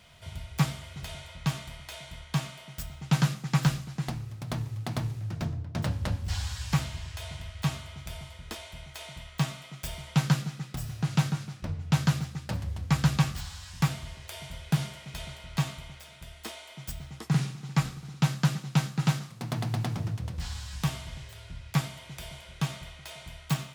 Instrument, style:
drum kit, rock